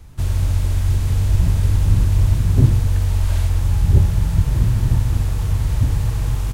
07.08.2011: eighth day of the ethnographic research about truck drivers culture. Kolding in Denmark (in the middle of field). Fruit farm near of the motorway. the swoosh of the grass and wind. Recording made from the truck cab perspective. In the background loading redcurrant.